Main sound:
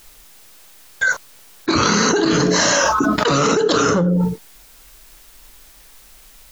cough